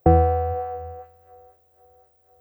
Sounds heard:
bell